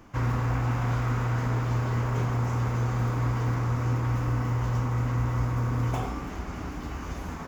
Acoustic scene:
cafe